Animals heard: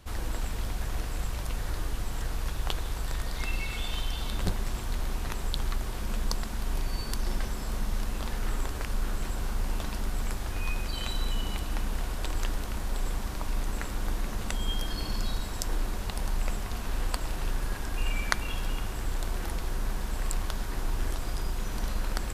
Hermit Thrush, Ovenbird